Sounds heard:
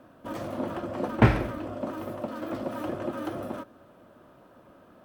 door open close